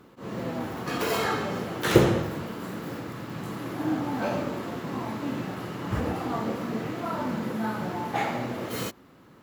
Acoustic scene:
crowded indoor